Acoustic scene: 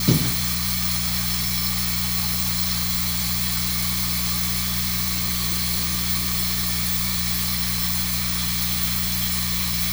restroom